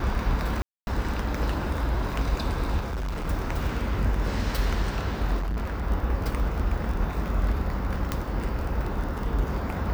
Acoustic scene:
residential area